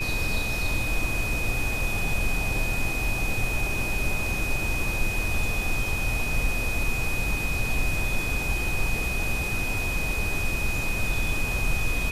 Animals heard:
Black-capped Chickadee, Blue Jay, Ovenbird